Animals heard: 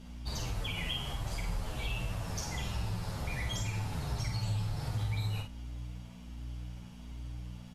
Gray Catbird